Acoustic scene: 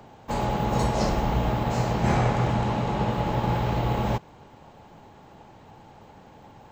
elevator